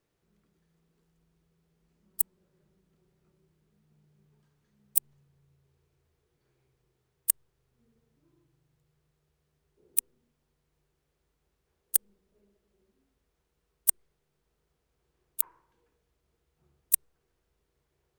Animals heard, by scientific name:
Decticus albifrons